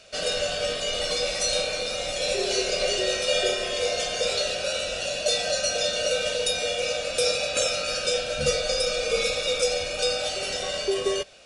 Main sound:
cow moo